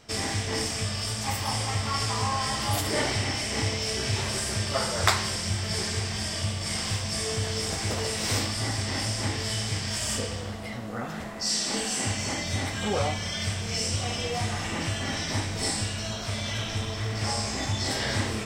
270415 bar in ludwikowice
27.04.2015: about 5 p.m. Bar ambience recorded in a local bar in Ludiwkowice Kłodzkie (Dolny Śląsk in Poland). Sounds od music, slotmachines are audible. Fieldrecording made during a trip with the Canadian filmaker Edie Steiner.